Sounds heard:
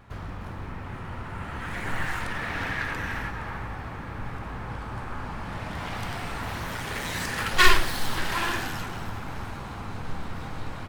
mechanisms, bicycle, vehicle